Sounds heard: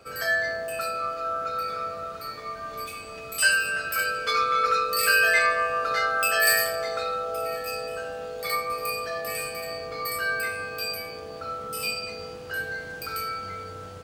wind chime, chime, bell